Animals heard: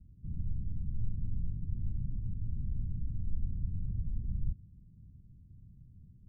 Blue-headed Vireo, Hermit Thrush, Red-eyed Vireo